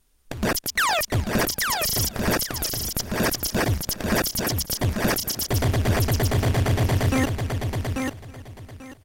An agressive lo-fi beat constructed out of nothing else than the LSDJ wavetable channel.
drum, electronic, gameboy, loop, lsdj, nintendo, wavetable